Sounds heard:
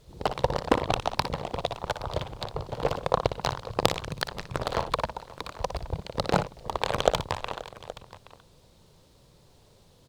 crumpling and crinkling